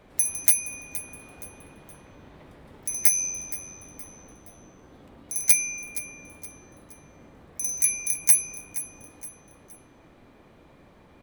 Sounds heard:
bicycle bell, alarm, bicycle, vehicle, bell